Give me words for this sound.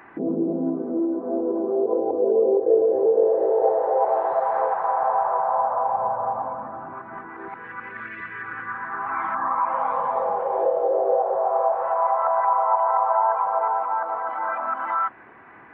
A luscious atmosphere made by adding various wet delay and reverb effects to a pad sequenced with a chord